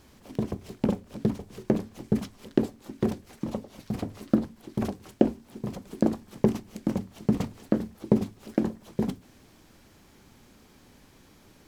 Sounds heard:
run